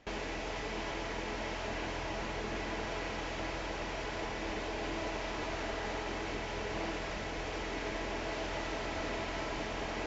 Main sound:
fan